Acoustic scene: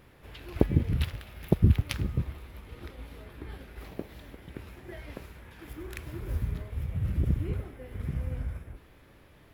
residential area